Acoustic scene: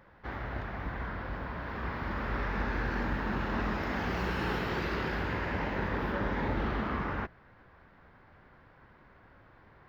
street